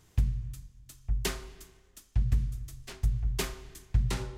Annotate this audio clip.
Inner Fire
6/8 brush drumloop
84bpm, 6-8, brush, drumloop